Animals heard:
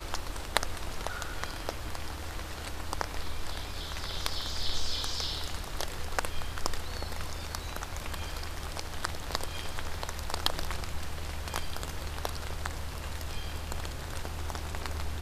American Crow, Blue Jay, Eastern Wood pewee, Ovenbird